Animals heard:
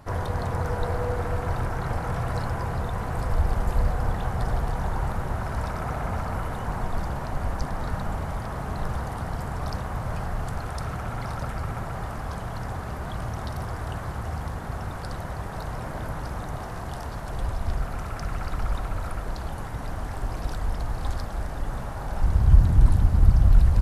Downy Woodpecker